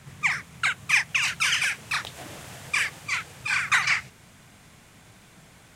20161002 jackdaw.flock.62
Callings from a 40-odd Jackdaw group in flight, with the noise of air friction on their wings (at 10'). Audiotechnica BP4025 > Shure FP24 preamp > Tascam DR-60D MkII recorder. Recorded in the middle of nowhere, near Torre de San Antonio (Gerena, Sevilla Province, S Spain).
south-spain, birds, nature, field-recording, Western-jackdaw